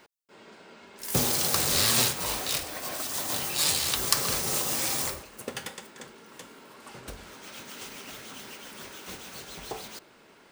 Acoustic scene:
kitchen